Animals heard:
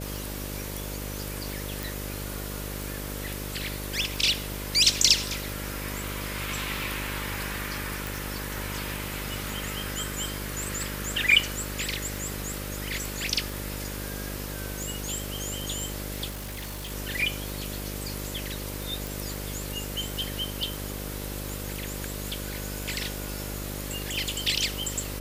Common Bulbul, Red-cheeked Cordonbleu, White-browed Sparrow-Weaver